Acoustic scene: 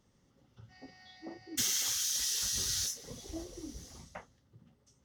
bus